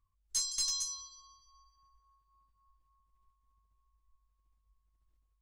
The sound of a brass bell, about 10 cm in diameter, being rung several times, in a small room. Recorded with a TSM PR1 portable digital recorder, with external stereo microphones. Edited in Audacity 1.3.5-beta on ubuntu 8.04.2 linux.